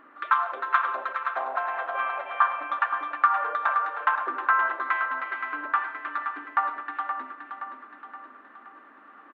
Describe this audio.
DMDR 72 Gmin Skank Distance
DuB HiM Jungle onedrop rasta Rasta reggae Reggae roots Roots
HiM, Jungle, reggae, roots